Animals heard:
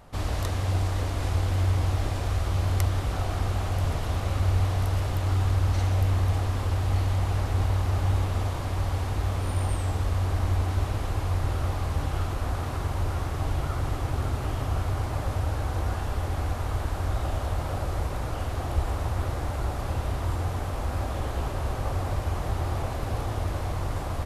American Crow, unidentified bird